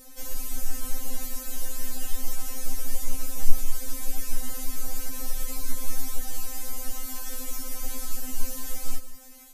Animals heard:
Ovenbird